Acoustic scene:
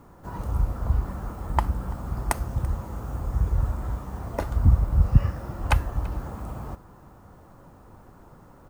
park